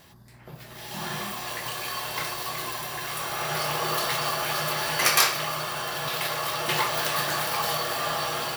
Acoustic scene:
restroom